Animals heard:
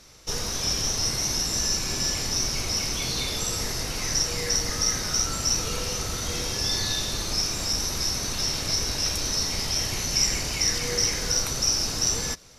Amazonian Motmot, Blue-gray Saltator, Little Tinamou, Piratic Flycatcher, Undulated Tinamou, White-winged Becard